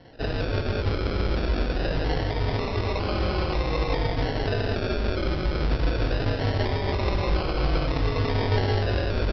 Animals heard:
American Robin, Red-bellied Woodpecker